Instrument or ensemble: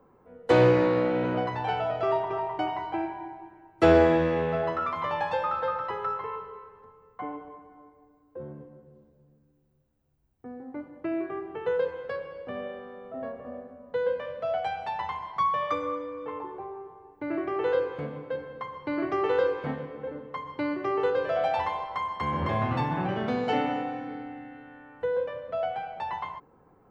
solo piano